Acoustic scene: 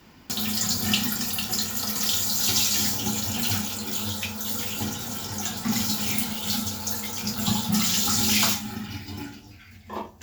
restroom